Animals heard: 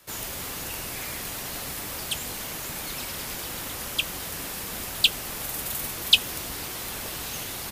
Scarlet-chested Sunbird